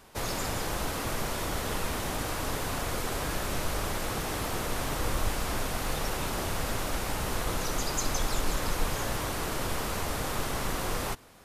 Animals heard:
Wilson's Warbler